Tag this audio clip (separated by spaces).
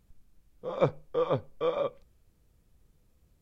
1 laughter odd